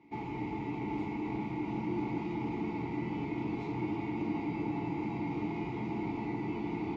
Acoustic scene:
cafe